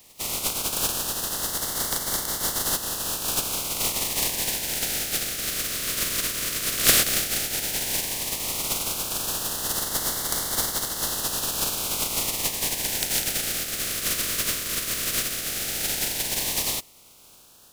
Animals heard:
Black-capped Chickadee, Black-throated Green Warbler, Hermit Thrush, Ovenbird